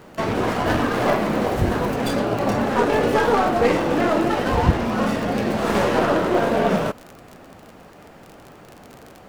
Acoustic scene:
crowded indoor